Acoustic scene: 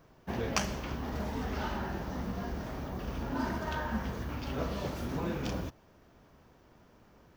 crowded indoor